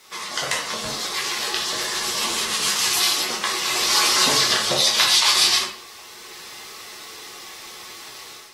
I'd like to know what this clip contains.
TCR Sonicsnaps HCFR Anouck,Naïg,Florine,Clara chalk
france, pac, sonicsnaps, TCR